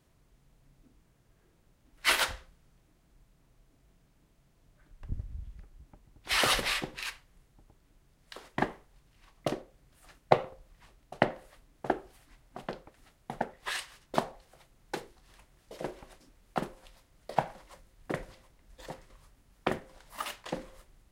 walking in on dusty cellar floor